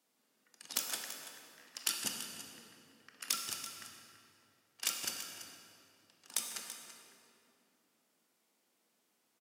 Seatbelt, Out, A
Raw audio of a seatbelt in a car being released numerous times.
An example of how you might credit is by putting this in the description/credits: